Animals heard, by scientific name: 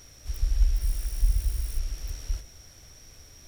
Conocephalus brevipennis